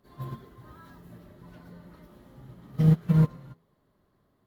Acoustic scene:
cafe